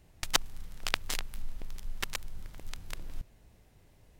Short clicks, pops, and surface hiss all recorded from the same LP record.